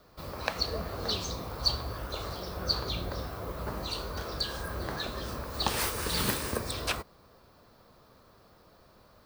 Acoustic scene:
park